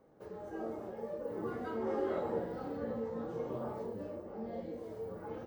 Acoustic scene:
crowded indoor